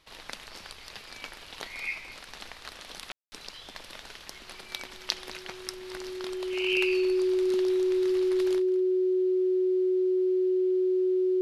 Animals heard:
Apapane, Omao